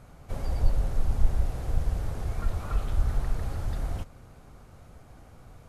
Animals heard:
Canada Goose, Red-winged Blackbird